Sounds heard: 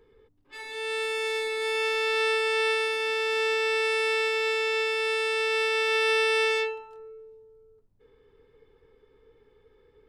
bowed string instrument, musical instrument, music